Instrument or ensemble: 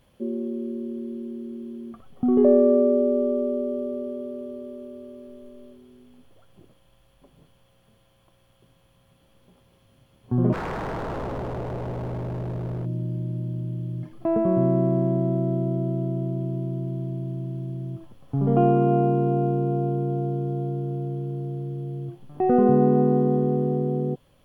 electric guitar